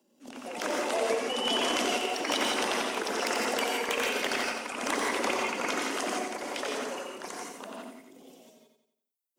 Recorded onto a minidisc at a protest to save Anvil hill in Australia from more mining endevours. The sound is of people clapping in response to a hippie making a speech.
appluading, clap, english, field, group, rally, raw